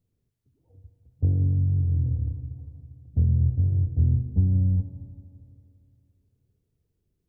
13 bass dL
Modern Roots Reggae 13 078 Gbmin Samples